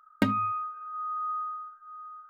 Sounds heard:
acoustic guitar, guitar, plucked string instrument, musical instrument, music